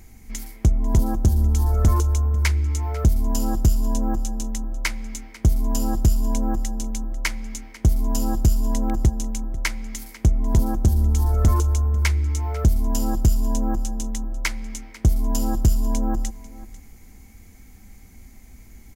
This is a beat i made on easybeats app . its a calm dark sounding type of instrumental.
beat, chill, dark, Hiphop, instrumental, lofi, music, Rap, RnB, slow